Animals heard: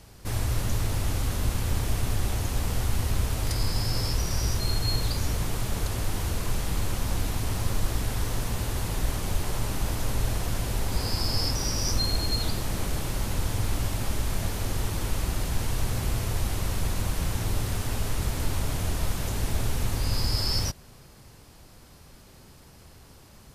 Black-throated Green Warbler